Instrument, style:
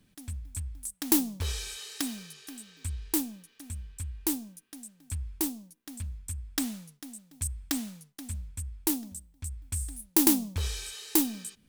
drum kit, soul